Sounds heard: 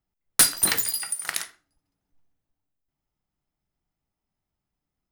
shatter, glass